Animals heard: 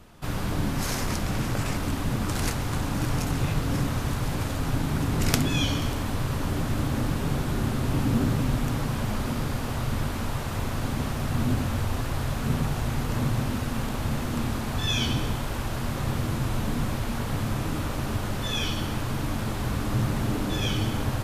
Blue Jay